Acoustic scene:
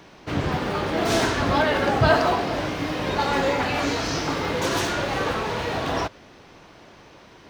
subway station